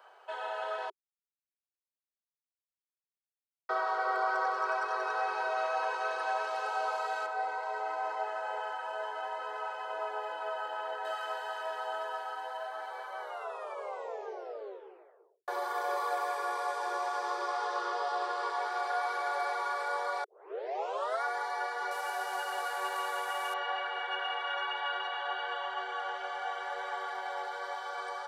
relaxation music #36
Relaxation Music for multiple purposes created by using a synthesizer and recorded with Magix studio.
Like it?